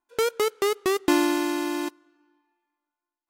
Dead 8bit
Dead/dying sound. Modulated synth playing chromatic digital dying sound.
dying, retro, arcade, lo-fi, 8-bit, Dead, chiptune